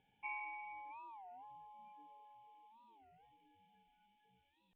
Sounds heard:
gong, percussion, musical instrument, music